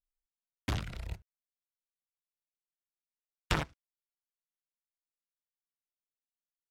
paper towel tear perforated
Paper towel being teared, perforated edge.
Recorded with H5 Zoom with NTG-3 mic.
perforated, fast, tearing, paper, towel, tear, slow